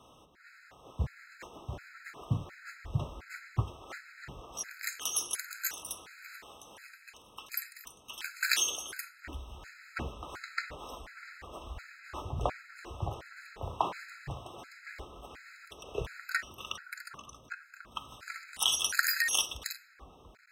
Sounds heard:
footsteps, keychain